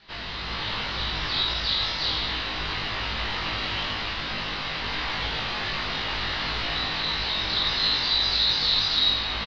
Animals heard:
Ovenbird